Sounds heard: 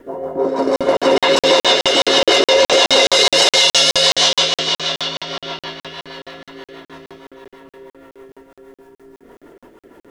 crash cymbal, cymbal, percussion, musical instrument, music